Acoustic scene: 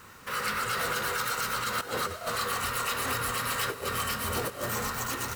restroom